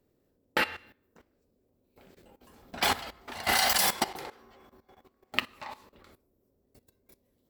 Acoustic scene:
kitchen